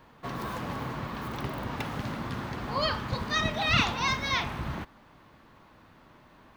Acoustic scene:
residential area